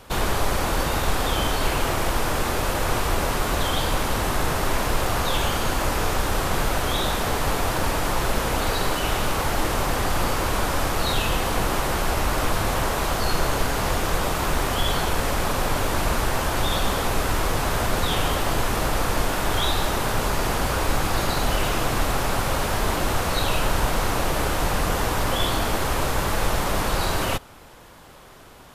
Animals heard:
Blackburnian Warbler, Blue-headed Vireo